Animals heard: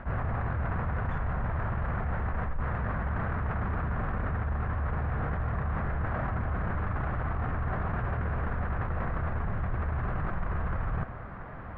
Downy Woodpecker